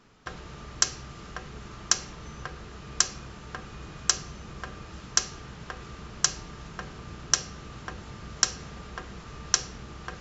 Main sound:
valve